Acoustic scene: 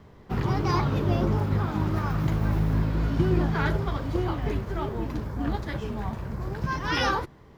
residential area